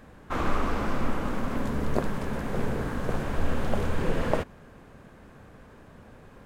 Nightly Dutch Traffic with Tire Squeaking
A night on the streets in Dutch town Hilversum. Recorded in stereo with Rode NT4 + Zoom H4.
nightly, traffic, city, car, moped, town, night, motorcycle, vehicles